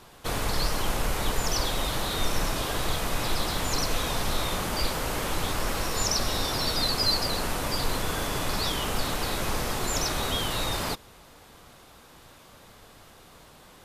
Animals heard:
Dusky Flycatcher, Green-tailed Towhee, Mountain Chickadee, Red-breasted Nuthatch, Yellow-rumped Warbler